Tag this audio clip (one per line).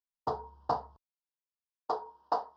audacity
ceramic
drum
percussion